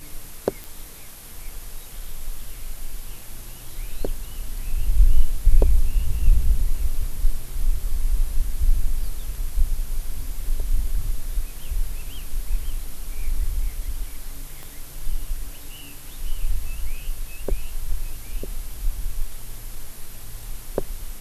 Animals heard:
Chinese Hwamei